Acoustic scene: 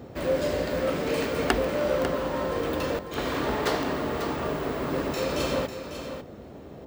restaurant